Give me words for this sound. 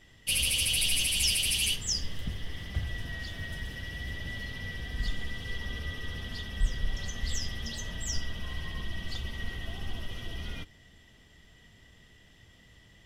FR.CTC.08.CoyuyoS.003.B
intense cicada (Quesada Gigas) ambience
zoomh4, noise, barking, cicadas, sound, field-recording, catamarca, argentina, nature, dog, summer, insects, ambience